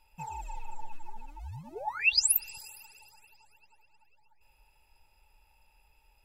MemoryMoon sweeping-faster
This is part of a soundesign work for the new memorymoon vsti that emulate the legendary Memory Moog synthesizer! Released after 15 moths of development by Gunnar Ekornås, already known for the amazing work on the Arppe2600va and Minimogue as member of Voltkitchen crew.
The pack consist in a small selection of patches from a new bank of presets called "moon mobile bank", that will be available as factory presets in the next update ..so take it just like a little tease.
The sound is a fast hi resonating sweeping synth. Onboard effects, no additional processing.
analog, effect, electro, electronic, fx, lead, moog, pad, sci-fi, sound-effect, soundeffect, soundesign, space, sweep, synth, synthesizer